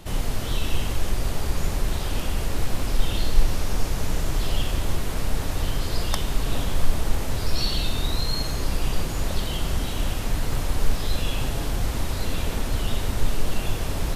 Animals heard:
Eastern Wood pewee, Northern Parula, Red-eyed Vireo